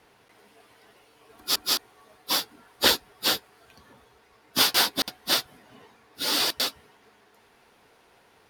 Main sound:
sniff